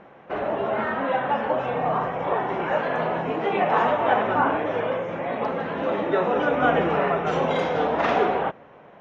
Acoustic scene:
cafe